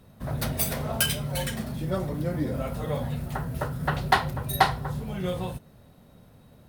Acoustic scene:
restaurant